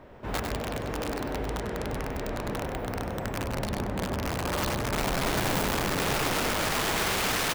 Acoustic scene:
street